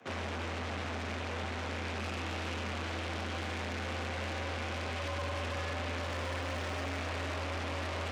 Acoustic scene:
subway